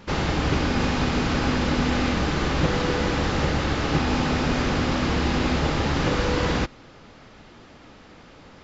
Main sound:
slide rail